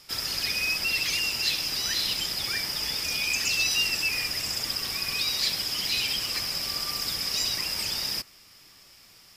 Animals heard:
Dideric Cuckoo, Gray-backed Camaroptera